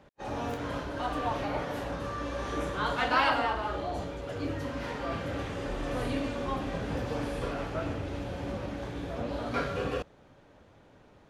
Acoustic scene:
cafe